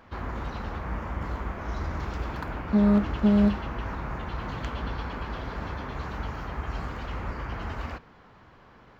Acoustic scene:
residential area